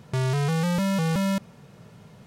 Used in my game "Spastic Polar Bear Anime Revenge"
Was synthesized in Audacity.
8bit, arcade